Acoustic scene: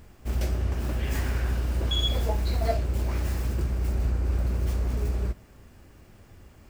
bus